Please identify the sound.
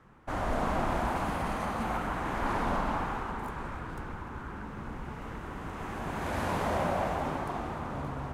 Ben Shewmaker - Traffic on 88th
I recently discovered that my department at the University of Miami has a Tascam DA-P1 DAT recorded and an Audio-Technica AT825 mic that I can check out and use for whatever I want. So I just went out to a busy street, in this case west 88th, and started recording the traffic. But after only 3 minutes, the battery died (which I had just fully charged before I left!), so I'm afraid the battery may be shot.